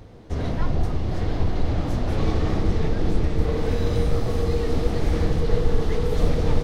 Parisian metro, line 3. recorded with OKM II headphone mics and a .m-audio microtrack. Bon Voyage!